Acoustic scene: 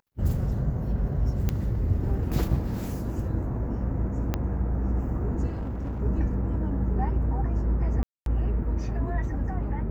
car